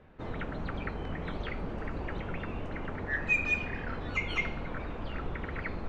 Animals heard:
Iiwi, Omao